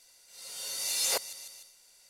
Reverse Cymbal
Cymbal, Drum-Machine, Reverse, SFX, WavePad